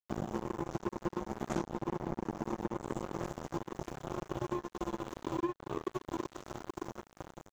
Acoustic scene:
bus